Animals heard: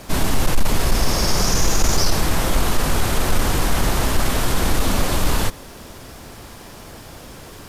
Northern Parula